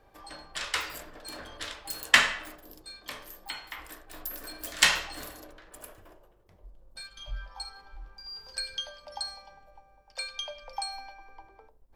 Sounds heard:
footsteps, keychain, phone ringing